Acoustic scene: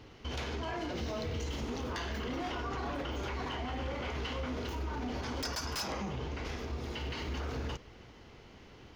restaurant